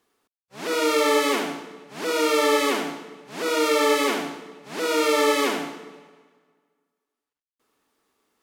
A loopable Sci-Fi alarm sound made with synth.